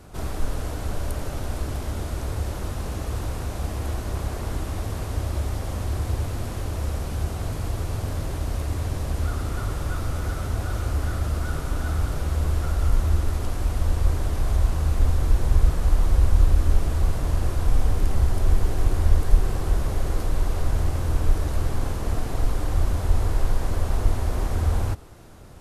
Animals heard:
American Crow